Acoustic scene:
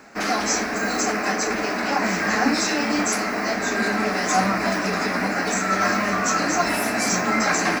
bus